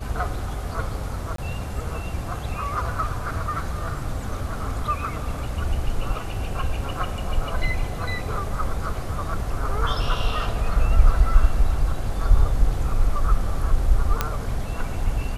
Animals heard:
Blue Jay, Canada Goose, Northern Flicker, Red-winged Blackbird, Tufted Titmouse, unidentified bird